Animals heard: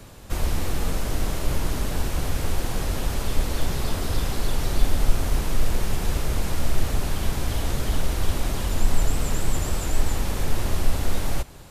Black-and-white Warbler, Ovenbird